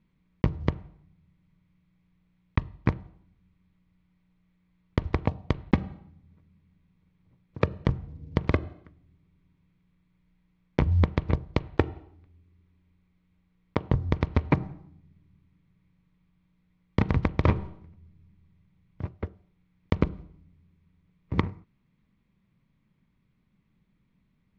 jack pull01
This is the ambient sound of a bass guitar being plugged and unplugged from a Traynor 2-15 tube amp. I sort of play with it a bit, so there are various examples of the sound.
Recorded in stereo using a Tascam DR-05 about 1' in front of the amp.
cord, crunch, electric, guitar, noise, static, unplugged